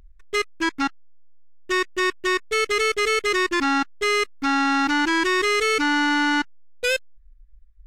pesh-marvin
theme for a klezmer song with a fake clarinet